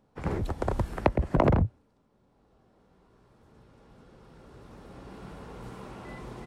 Ambience outside a seedy motel. A generator runs.
Ambience, Ambient, Motel, Seedy, Shady